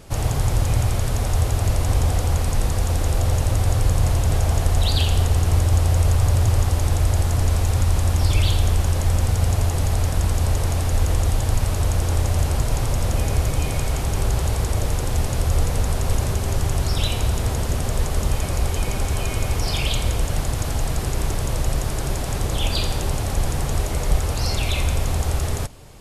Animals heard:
Red-eyed Vireo